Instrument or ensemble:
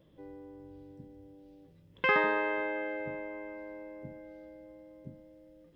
electric guitar